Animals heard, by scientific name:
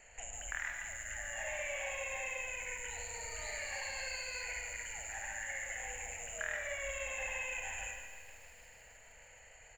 Elachistocleis matogrosso, Leptodactylus podicipinus, Physalaemus albonotatus, Physalaemus cuvieri, Pithecopus azureus, Rhinella scitula